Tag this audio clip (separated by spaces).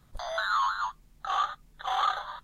sound boing sample free toy oink